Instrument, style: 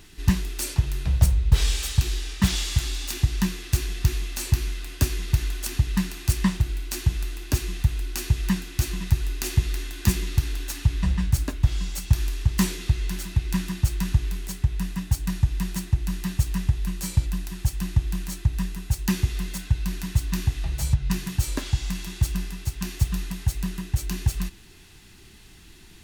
drum kit, latin